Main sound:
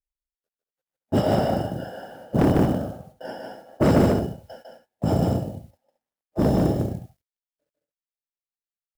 sigh